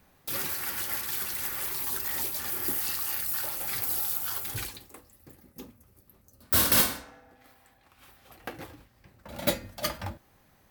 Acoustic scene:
kitchen